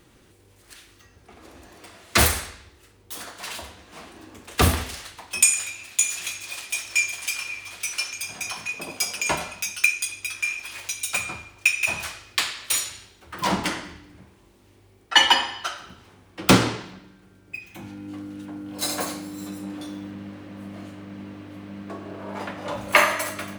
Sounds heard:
cutlery dishes, microwave, wardrobe drawer open close